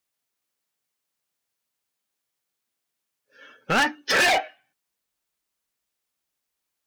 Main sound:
sneeze